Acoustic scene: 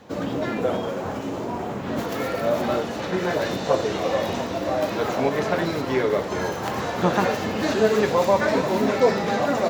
crowded indoor